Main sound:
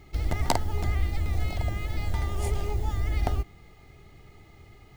mosquito